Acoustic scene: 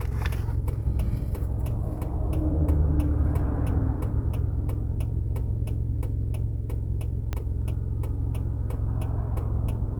car